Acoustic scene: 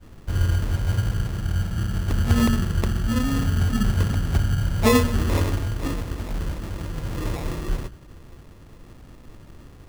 elevator